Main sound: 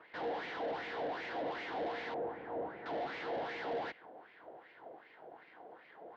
fan